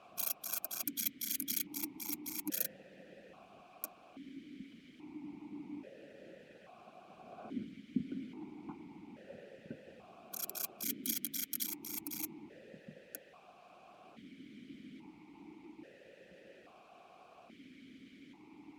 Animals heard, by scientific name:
Broughtonia domogledi